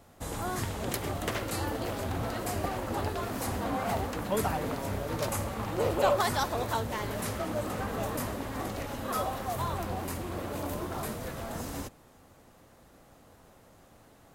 0173 Myeong-dong to metro
People in a busy street. Talking Korean. Music in the background. Getting in the subway metro.
20120212
field-recording, korea, korean, metro, seoul, street, voice